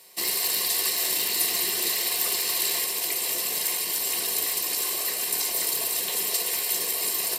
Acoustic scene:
restroom